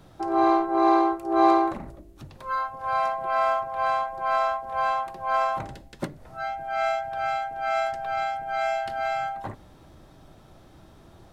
Pump Organ - C Major chords
Recorded using a Zoom H4n and a Yamaha pump organ, I played the C major chords across the keyboard.
organ, c, chords